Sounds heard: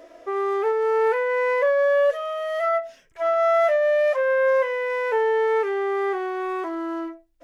wind instrument and woodwind instrument, musical instrument, music